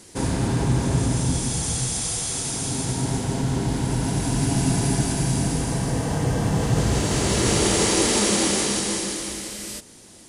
space breathing
This is one of my breakbeats put through Paul's Extreme Soundstretch ! End result sounds like outer space stuff, kinda edge to it, put your own effects on this, for use in all kinds of your creative projects. Hope you enjoy :)
aliens, equipment, alien, suit, canyon, inhale, vocal, human, air, gravity, prison, exploration, cave, voice, astronaut, horror, chamber, oxygen, breathing, torture, reverb, space, explore, breath, outer, exploring, exhale, gasp